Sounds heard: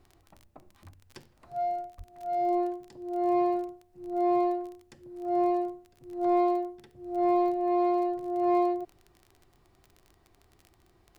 organ, keyboard (musical), musical instrument, music